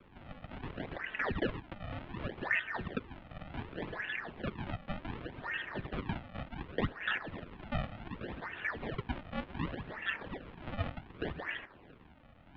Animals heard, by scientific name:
Boana bischoffi, Leptodactylus latrans, Sphaenorhynchus surdus